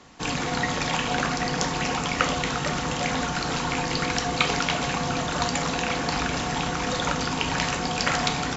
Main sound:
pump